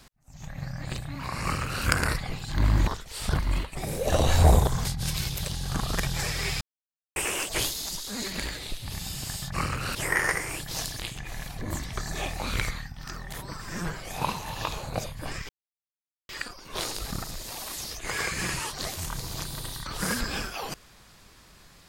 Monster Groans, Grunts, Slobbers
Several monsters/zombies grunting, moaning, salivating, and growling. Created using processed/ effected vocalizations.
grunt, moan, slobber, zombie